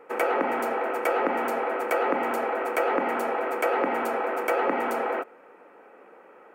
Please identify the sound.
Space Tunnel 5
beat, dance, electronica, loop, processed